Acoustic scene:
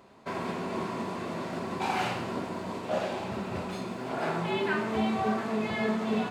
cafe